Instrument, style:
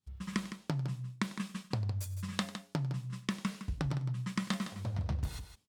drum kit, rock